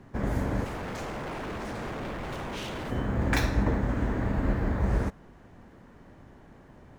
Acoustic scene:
elevator